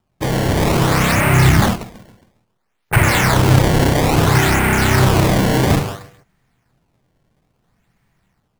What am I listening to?
loud growling guitar. I get an arrival/announcement feel from it. Made with a Line6 POD with many internal effects added. no amps just distortion pedal, tube screamer. removed speaker cabinets from sound set up. has a growler (modular) pedal. all done through POD HD500
industrial, scary, heavy